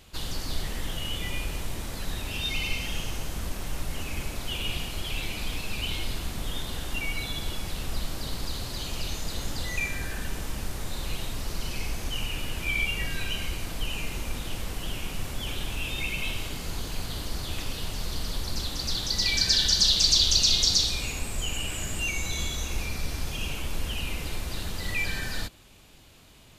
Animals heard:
American Robin, Black-and-white Warbler, Black-throated Blue Warbler, Ovenbird, Pine Warbler, Scarlet Tanager, Wood Thrush